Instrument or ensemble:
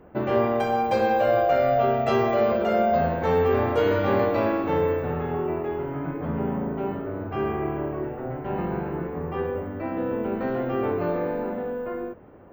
solo piano